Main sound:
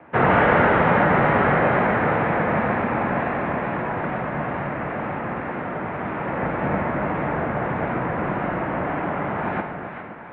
waves